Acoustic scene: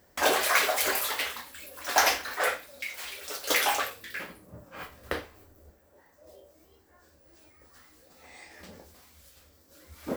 restroom